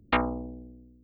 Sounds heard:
guitar, plucked string instrument, musical instrument, music